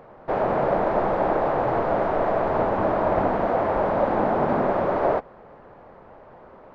Rain from Indoors - Perfect loop
A perfect loop of rain, EQ'd to sound like it was recorded from indoors.